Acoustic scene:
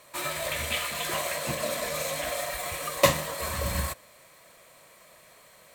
restroom